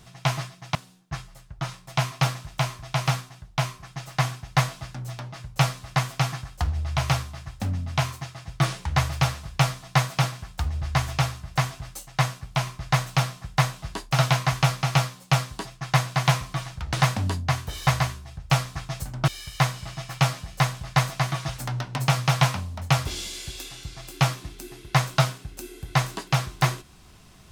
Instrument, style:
drum kit, latin